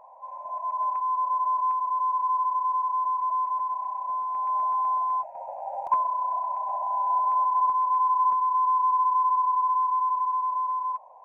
A Phase shift Keying (PSK) signal in Short Wave as heard in a Kenwood TS-950sdx receiver - USB mode / 500 Hz. BW.
Communications, PSK, Radio, Short-wave, Signal